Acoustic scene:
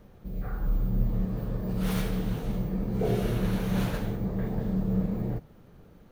elevator